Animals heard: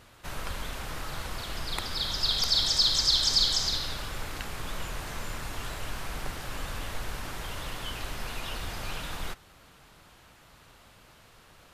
American Robin, Blackburnian Warbler, Ovenbird